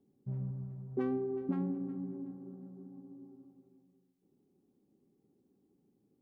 BOC to Work 5
170BPM, loop